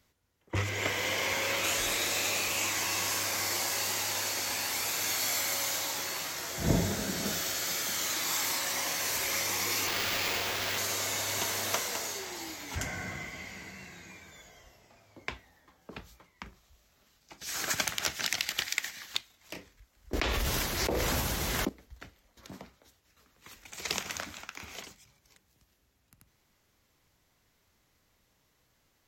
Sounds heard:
footsteps, vacuum cleaner